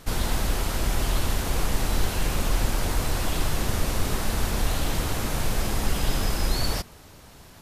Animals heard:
Black-throated Green Warbler, Red-eyed Vireo